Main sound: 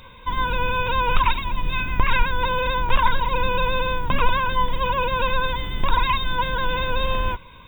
mosquito